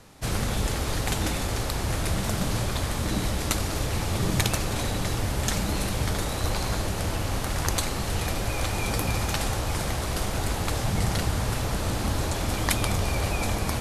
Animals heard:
Eastern Wood-Pewee, Tufted Titmouse